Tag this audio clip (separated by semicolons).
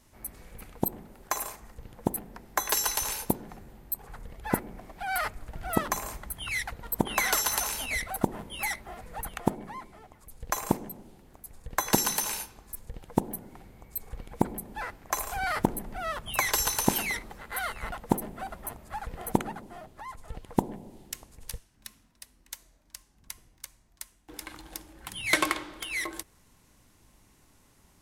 belgium; cityrings; soundscape; toverberg